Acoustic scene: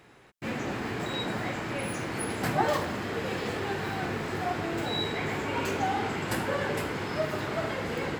subway station